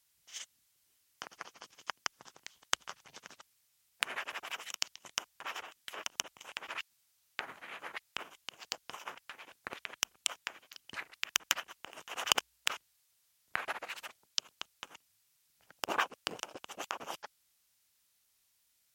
Rubbing a nail directly on a contact mic. This could be suitable layered as a foley sound to serve in place for writing with a pencil, pen, or chalk. If necessary, EQ out some top end if it's too metallic sounding or adjust for speed and pitch.
scratchy, paper, pen, piezo, writing, contact-mic